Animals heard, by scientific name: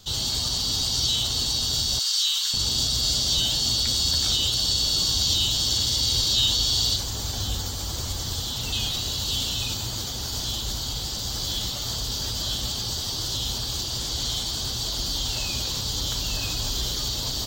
Neotibicen pruinosus